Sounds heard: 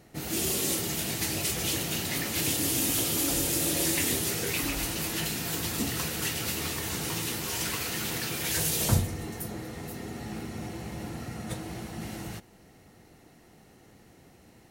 running water